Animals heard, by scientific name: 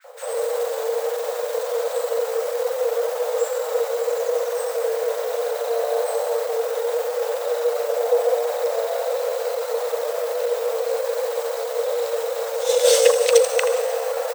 Nemobius sylvestris